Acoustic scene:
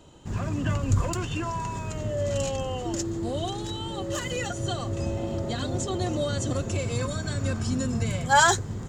car